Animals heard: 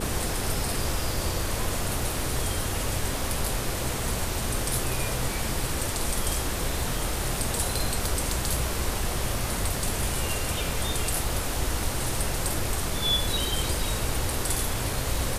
Orange-crowned Warbler